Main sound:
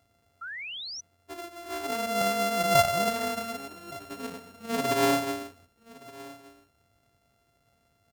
sigh